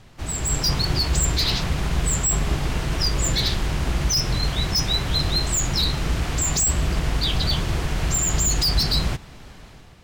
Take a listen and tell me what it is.
A young great tit (parus major) practising a song. It found shelter for the rain on my balcony where I placed an Edirol cs-15 mic plugged into an Edirol R09 to record the thunderclaps in the thunderstorm that passed my house at the same time.
birdsong, rain, nature, field-recording, bird